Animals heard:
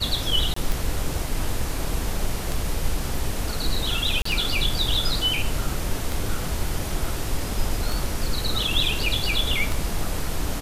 American Crow, Black-throated Green Warbler, Purple Finch